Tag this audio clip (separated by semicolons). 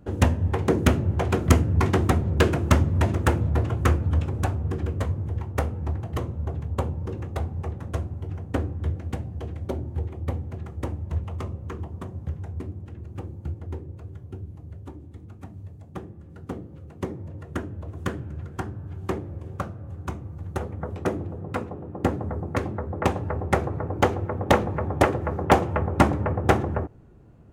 piano; fx; sound; acoustic; sound-effect; effect; soundboard; industrial; horror